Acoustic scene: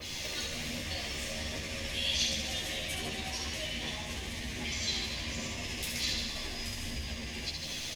subway